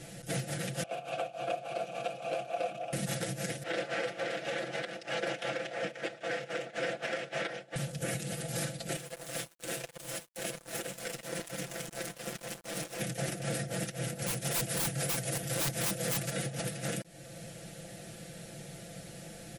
Box of Cheez-its